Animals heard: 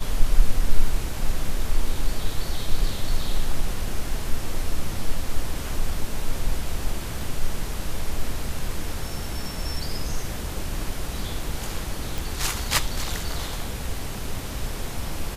Black-throated Green Warbler, Ovenbird, Yellow-bellied Flycatcher